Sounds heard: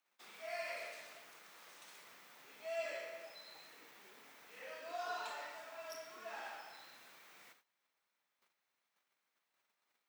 yell, shout, human voice